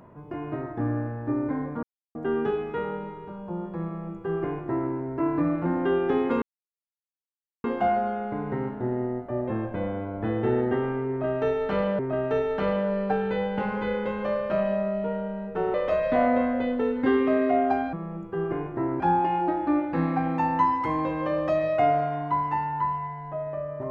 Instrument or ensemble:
solo piano